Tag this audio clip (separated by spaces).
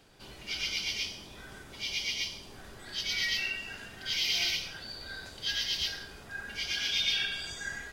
birds georgia insects morning north-georgia summer trees woods